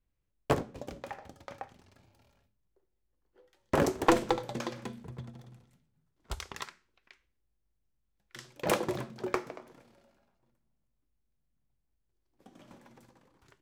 Empty Plastic Bottle Falling
Dropping some empty water bottles on the floor.
Result of this recording session:
Recorded with Zoom H2. Edited with Audacity.
bottle, container, drop, dropping, junk, PET-bottle, plastic, recycling, trash